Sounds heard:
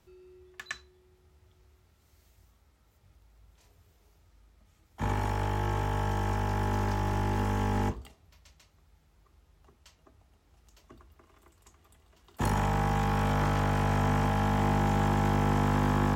coffee machine